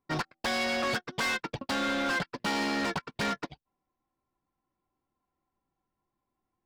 cl funky b1
Funky, rhythmic riff on stratocaster guitar. Recorded using Line6 Pod XT Live.
funky, funk, clean, guitar, rhythmic, riff